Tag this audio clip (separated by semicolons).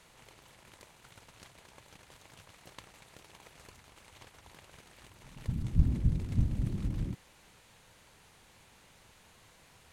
4060; Ambi; Ambiance; binaural; DPA; Florida; NAGRA-SD; reverb; sail; tent; thunder; valley